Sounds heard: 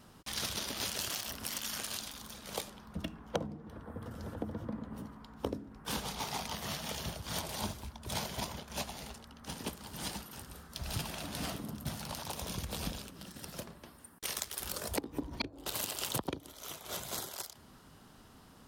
wardrobe drawer open close